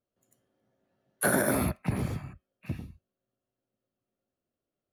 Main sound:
throat clearing